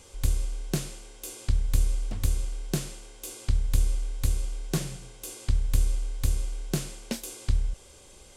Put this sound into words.
Stone Beat (120)
A common 120 bpm beat with a slow stoner feeling, but also a downtempo trip-hope texture.
svayam
hydrogen, rhythm